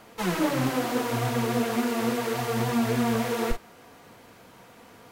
Hoover Sound C5
My remake of the iconic hoover sound commonly heard in hard house. A lot of reverb in this one. Made using the Sawer soft-synth in FL Studio 10
The key is C5